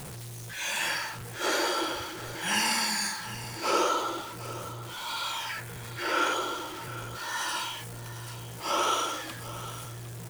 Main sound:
sigh